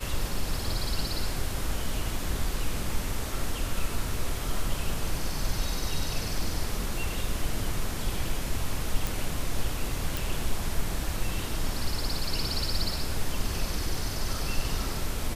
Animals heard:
Black-capped Chickadee, Chipping Sparrow, Pine Warbler, Red-eyed Vireo